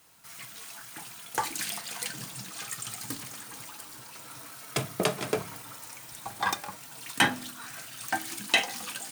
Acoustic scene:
kitchen